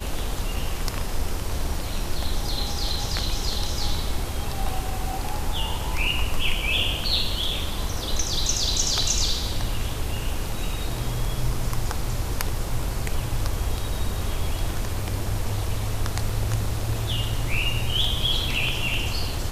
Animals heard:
Black-capped Chickadee, Ovenbird, Scarlet Tanager